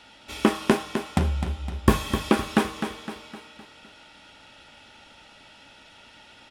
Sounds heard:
drum kit, percussion, musical instrument, music